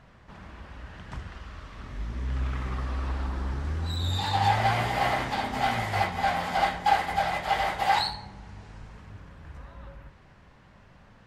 creaking citylight02
used equipment - edirol-r4, sennheiser mkh406t, rycote softie
i recorded this on windy october evening at bratislava, slovakia
rust, billboard, citylight, atmosphere, nigt, creak, cars